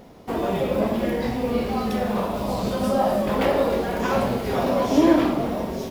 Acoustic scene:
crowded indoor